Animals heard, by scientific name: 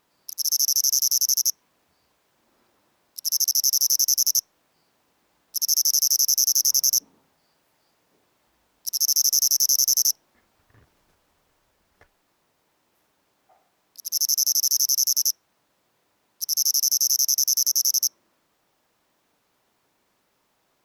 Svercus palmetorum